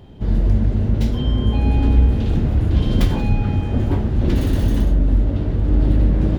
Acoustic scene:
bus